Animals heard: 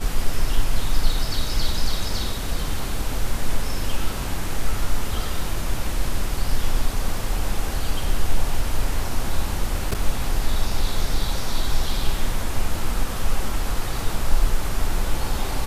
American Crow, Ovenbird, Red-eyed Vireo